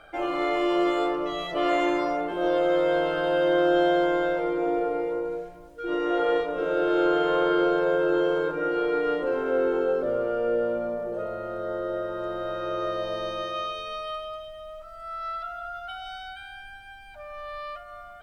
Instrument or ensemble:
wind octet